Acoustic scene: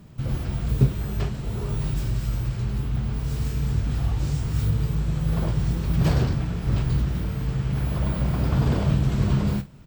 bus